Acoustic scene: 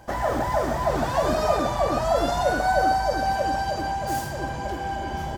street